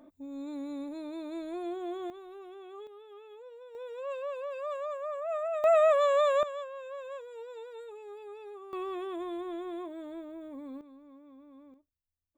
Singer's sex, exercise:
female, scales